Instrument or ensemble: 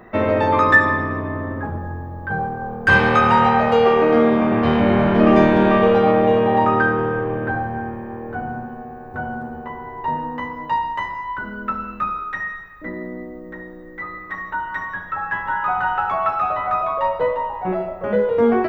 solo piano